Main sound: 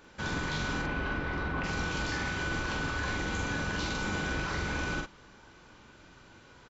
pump